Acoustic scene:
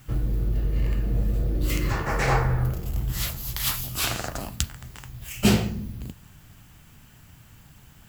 elevator